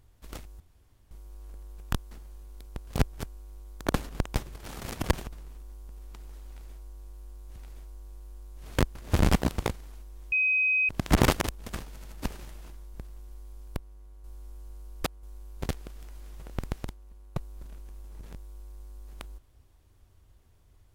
A sequence that reproduces the sonic signature of noisy audio equipements like turntables or any other noisy/creaky piece of gear. Created on a Roland System100 vintage modular synth.
hum, noise, vinyl-scratch, audio-equipment